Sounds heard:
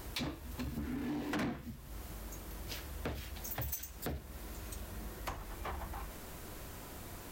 door open close, footsteps, keychain, wardrobe drawer open close